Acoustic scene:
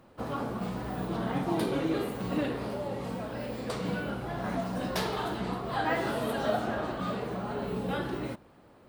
crowded indoor